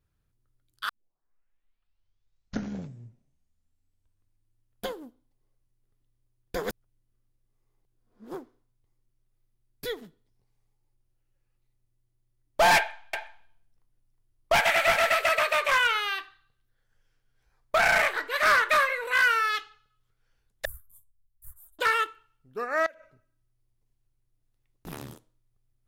Beatbox sounds by Deadman as used in my DeadmanBeatbox soundfont and upcoming Deadman Beatbox VSTi.